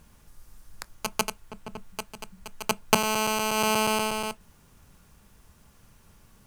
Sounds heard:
telephone, alarm